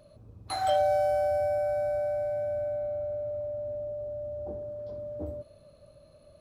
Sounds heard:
bell ringing, footsteps